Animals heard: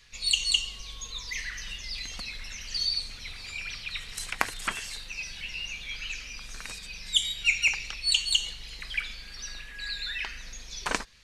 Hawaii Akepa, Iiwi, Japanese Bush Warbler, Omao, Red-billed Leiothrix, Warbling White-eye